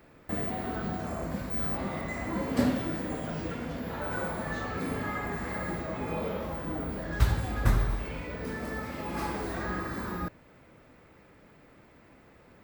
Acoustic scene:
cafe